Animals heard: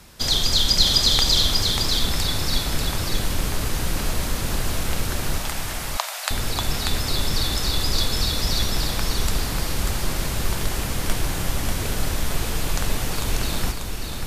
Black-throated Green Warbler, Ovenbird